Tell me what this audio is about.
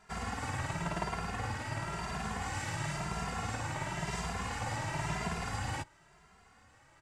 This is the warm up then lift off of an Erickson Sky Crane. It was operating out of the central Cascade mountains in Washington state, in the US. This helicopter is for fire fighting, and can carry 3,000 gallons of water or retardant to a fire - it's enormous. There are only 31 Sky Cranes in existence, and in August of 2018 we have two of them fighting fires in our surrounding mountains.
chopper, fire, helicopter, helo, methow, turbine, winthrop